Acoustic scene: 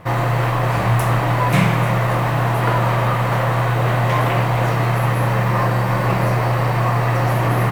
elevator